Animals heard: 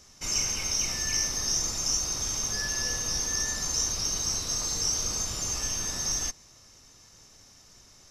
Black-throated Antbird, Cinereous Tinamou, White-winged Becard